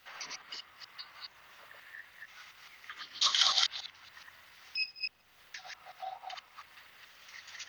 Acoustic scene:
elevator